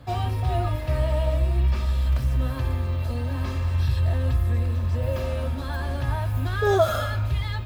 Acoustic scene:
car